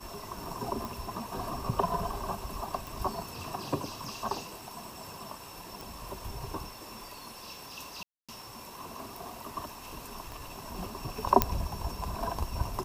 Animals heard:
Cinnamon Bracken-Warbler